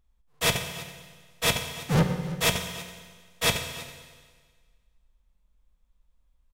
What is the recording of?
MOV.beat 4
Computer beat Logic
noise, electronic